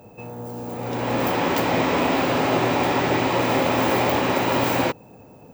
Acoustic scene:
kitchen